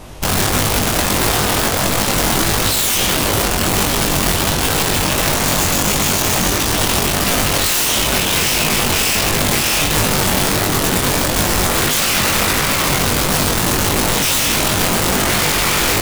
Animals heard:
Downy Woodpecker, Great Crested Flycatcher, Yellow-throated Vireo